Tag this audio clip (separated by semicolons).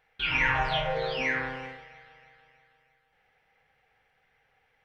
elect; lazer; tro